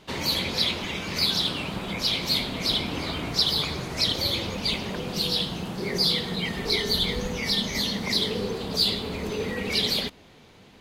Birds From A Balcony At Sunrise In Denton Texas [032912]
This audio was recorded from my balcony in downtown Denton, Texas near the University of North Texas at 6:30AM in the morning, just after the sun had risen. All sorts of birds can be heard in the nearby trees. A car drives by in the distance, splashing through a puddle, and at the close of the recording, I walk inside, shut the door, and turn off the Sony ICD-UX512 Voice Recorder.